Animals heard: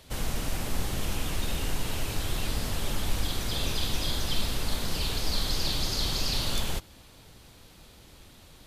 Black-throated Blue Warbler, Ovenbird, Red-eyed Vireo